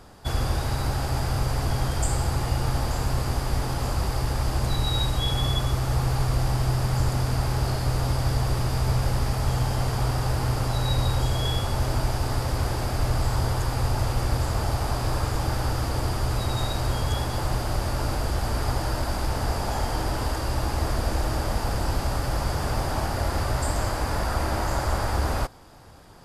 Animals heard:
Black-capped Chickadee, unidentified bird